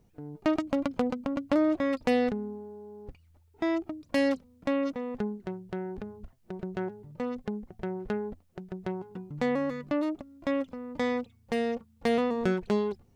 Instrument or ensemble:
acoustic guitar